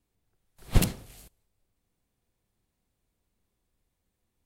Punch 01 Bloody
attack sound fighting
attack, fighting, sound